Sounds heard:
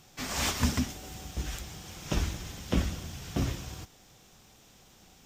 footsteps